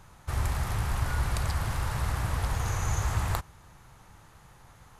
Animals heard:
Blue-winged Warbler